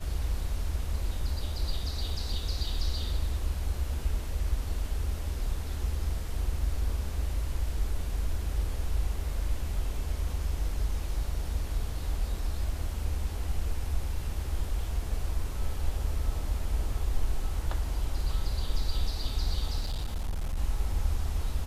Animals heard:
Ovenbird, Yellow-rumped Warbler